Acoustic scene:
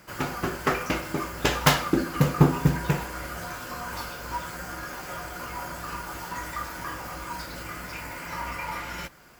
restroom